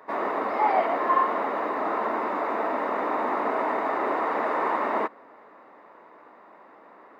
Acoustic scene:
street